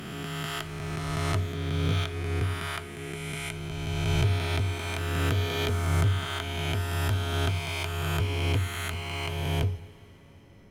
A short jati (phrase) played on the Mridangam, a percussion instrument used in Carnatic Music of India. It is a part of a long Mridangam solo. The Mridangam is tuned to C#.